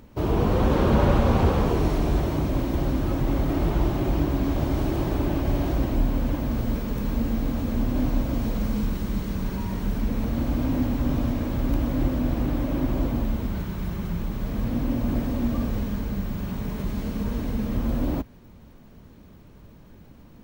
wind draft loop 2
An indoor recording of a strong wind/draft blowing through the window/door gaps, edited to loop seamlessly.
air, airflow, ambience, blow, current, door, draft, gap, gust, home, house, household, loop, nature, storm, strong, weather, wind, window